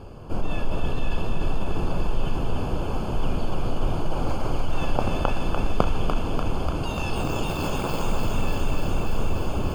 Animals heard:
Blackburnian Warbler, Blue Jay, Red-eyed Vireo